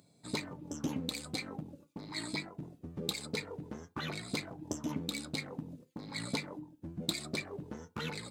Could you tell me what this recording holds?
Bass Loop at 105 bpm created with Spectrasonics Stylus RMX. Recorded in Ableton Live 8.2.1.
105-bpm, bass